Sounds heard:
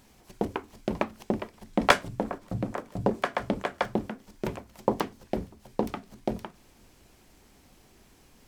run